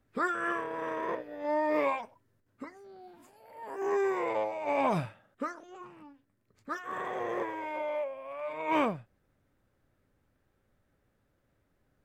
Man grunt, struggling